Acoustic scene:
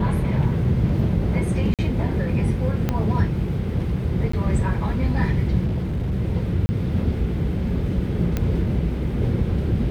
subway